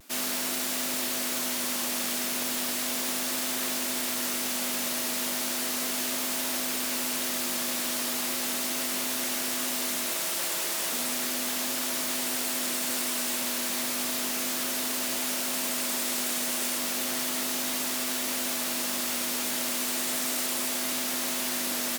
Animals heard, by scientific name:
Chorthippus biguttulus